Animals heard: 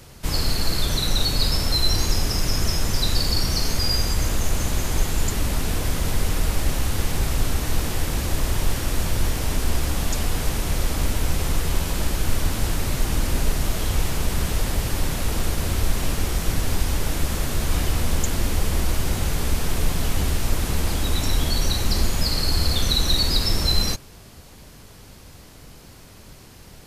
Winter Wren